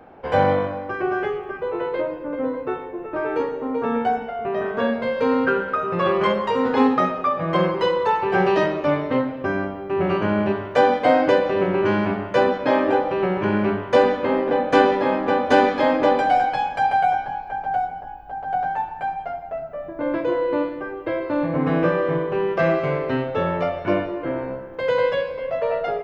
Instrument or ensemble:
solo piano